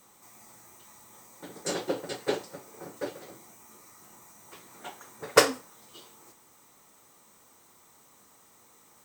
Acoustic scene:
kitchen